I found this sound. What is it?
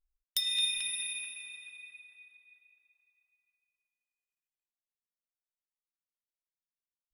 Sound of an idea coming to you